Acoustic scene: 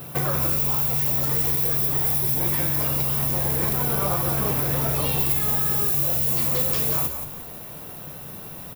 restaurant